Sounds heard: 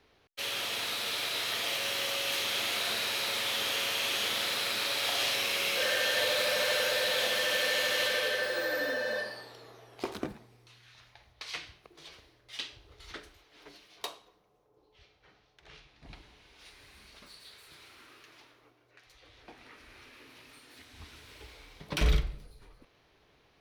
bell ringing, door open close, footsteps, light switch, vacuum cleaner